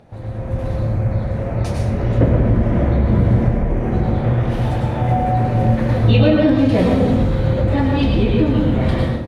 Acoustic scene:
bus